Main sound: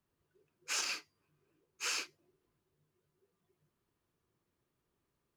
sniff